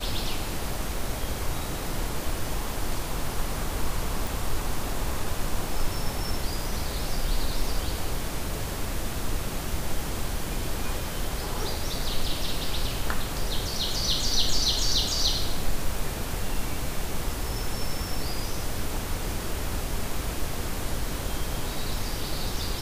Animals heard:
Black-throated Green Warbler, Common Yellowthroat, Hermit Thrush, Northern Waterthrush, Ovenbird